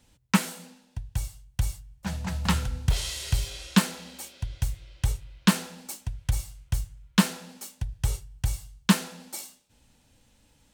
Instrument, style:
drum kit, rock